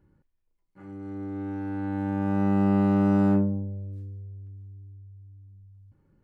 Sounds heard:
bowed string instrument, musical instrument, music